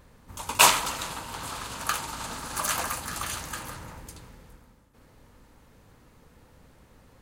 ice fall 01
An icicle breaks loose and falls two stories and smashes on frozen ice.
stereo, recorded using an M-Box Micro II recorder with the standard "T" mic.